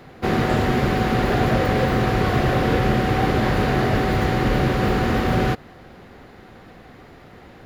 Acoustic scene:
subway station